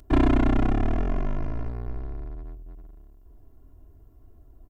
Vermona DRUM 12
From the Drum 1 Channel of the Vermona DRM 1 Analog Drum Synthesizer